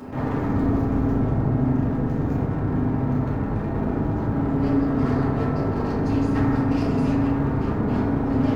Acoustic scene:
car